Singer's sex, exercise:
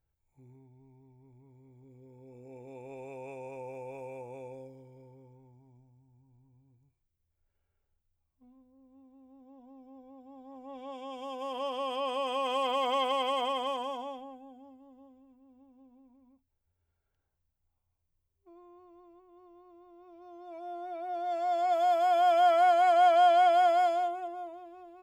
male, long tones